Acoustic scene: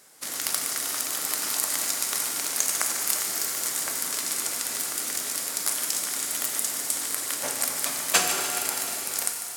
kitchen